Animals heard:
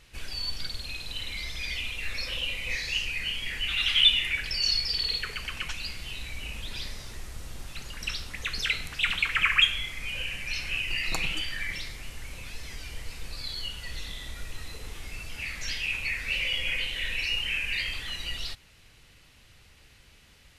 Apapane, Hawaii Amakihi, Hawaii Creeper, Omao, Red-billed Leiothrix